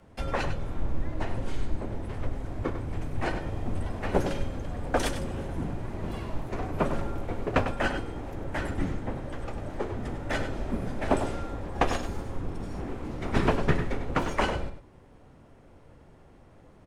Gasoil train leaves station, slowly. Tupiza, Bolivia.
Small train station in Tupiza, south Bolivia.
Recorded with Zoom H4N using internal mics (XY). Mics at a 50 cm distance from the rails.
bolivia, field-recording, gasoil, machine, rail, train, tupiza